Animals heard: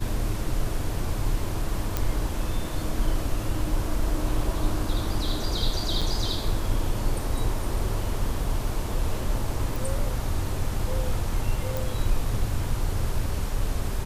Hermit Thrush, Ovenbird